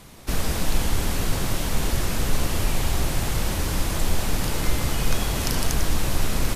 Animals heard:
Hermit Thrush